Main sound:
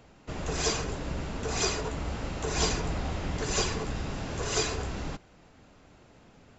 slide rail